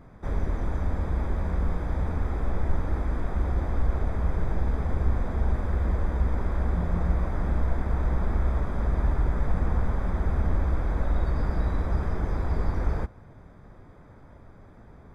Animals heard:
Winter Wren